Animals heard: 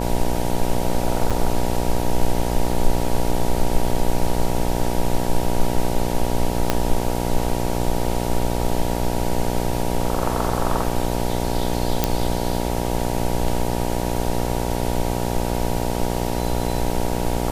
Black-throated Green Warbler, Northern Flicker, Ovenbird